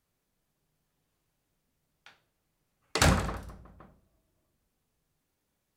Closet Cabine Door Open Close Lock Unlock
Open, Closet